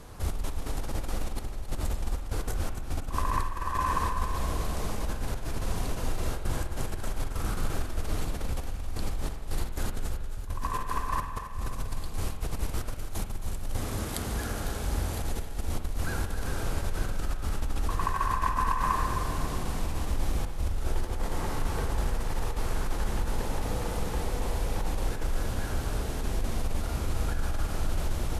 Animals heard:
American Crow, Yellow-bellied Sapsucker, unidentified bird